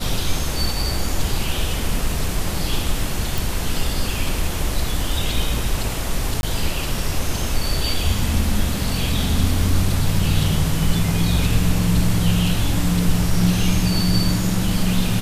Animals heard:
Black-throated Green Warbler, Ovenbird, Red-eyed Vireo